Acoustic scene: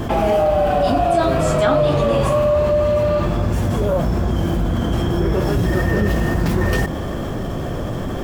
subway